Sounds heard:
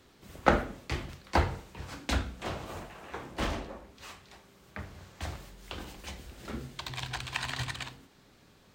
footsteps, keyboard typing, window open close